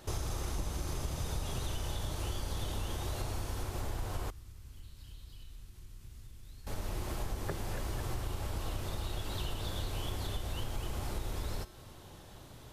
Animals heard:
Black-throated Blue Warbler, Eastern Wood pewee, Mourning Warbler, Purple Finch, Red Squirrel, Scarlet Tanager